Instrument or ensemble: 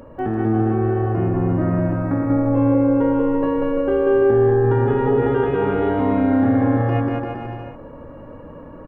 solo piano